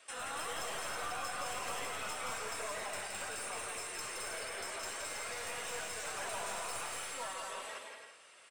kisielice after renovation250810
25.08.2010: about 22.30 in Kisielice Club on Taczaka Street in the center of Poznan. the opening after club renovation.
bar, club, crowd, field-recording, music, noise, people, poland, poznan, pub, voices